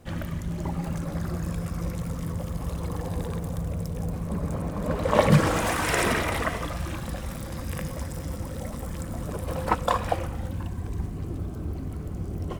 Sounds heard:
trickle and dribble, waves and surf, splash and splatter, liquid, pour, ocean, water